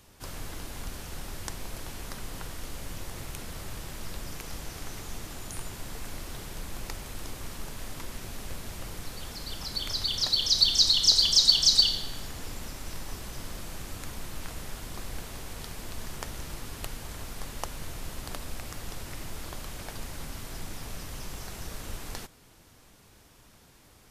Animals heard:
Blackburnian Warbler, Golden-crowned Kinglet, Ovenbird